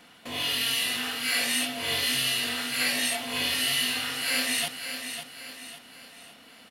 Grained Pans 001A(Loop)
You can rarely go wrong with granular processing.I have taken some percussion sounds from hitting pots and pans and put them through a granulator VST plug in (KTG Granulator).This sound was a cut from a larger file that I edited to make it loopable.
harsh, high-pitched, clank, metallic-drone, pot, pan, metal, processed, loopable, pots, loop, looped, drone, granular, granulated, pans, kitchen, metallic, percussion